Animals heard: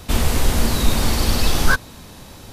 American Crow, Black-throated Blue Warbler, Ovenbird